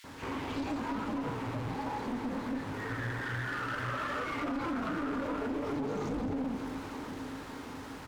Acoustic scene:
street